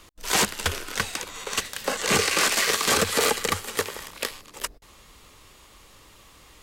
Ice 3
Derived From a Wildtrack whilst recording some ambiences
winter, cold, footstep, step, frozen, foot, field-recording, freeze, crack, snow, walk, sound, frost, BREAK, effect, ice